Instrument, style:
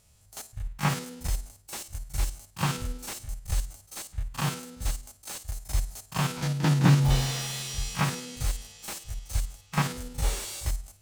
drum kit, hiphop